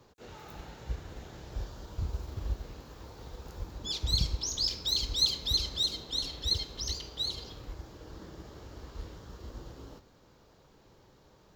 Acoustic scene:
park